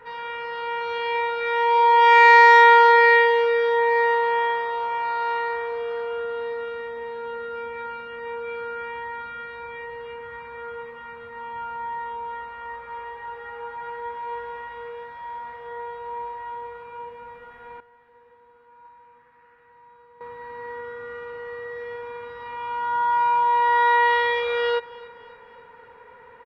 Siren in distance 01
Warning siren from a distance, traffic and wild life in background.